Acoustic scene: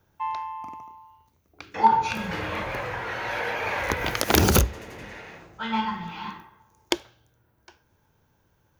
elevator